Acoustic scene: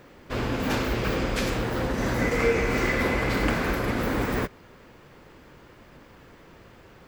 subway station